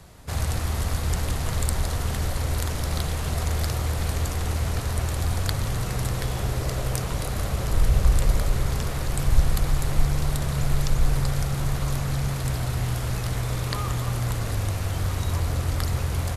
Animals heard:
Canada Goose